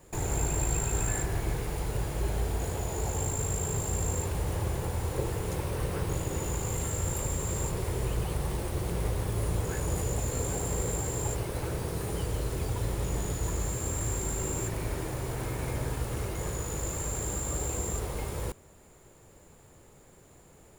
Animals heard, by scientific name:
Pteronemobius heydenii